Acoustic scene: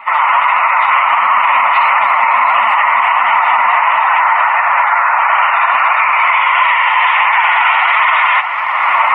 street